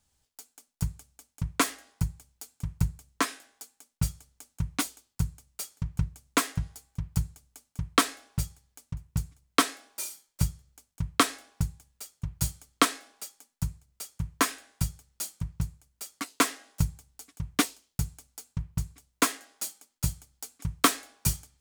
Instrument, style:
drum kit, hiphop